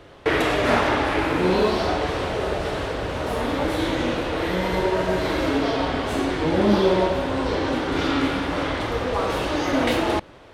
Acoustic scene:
subway station